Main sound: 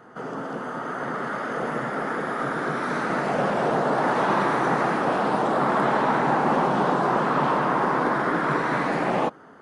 car